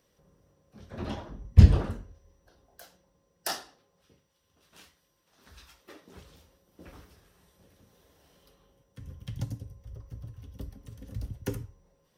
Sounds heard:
door open close, footsteps, keyboard typing, light switch